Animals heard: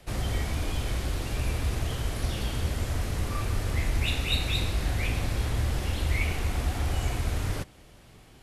American Robin, Great Crested Flycatcher, Wood Thrush